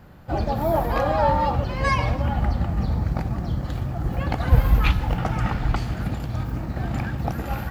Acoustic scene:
park